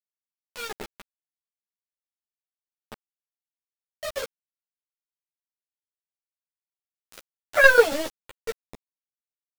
Dog Whimper 1
Medium-sized dog whimpering.
dog, pet, sad, whimpering